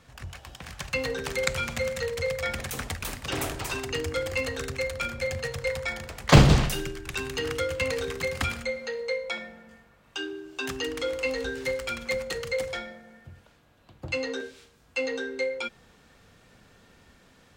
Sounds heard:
keyboard typing, phone ringing, window open close